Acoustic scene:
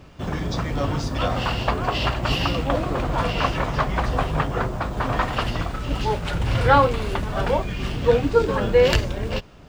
crowded indoor